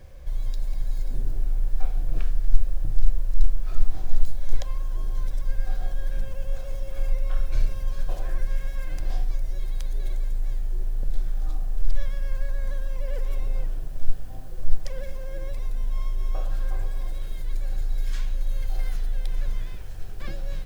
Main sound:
mosquito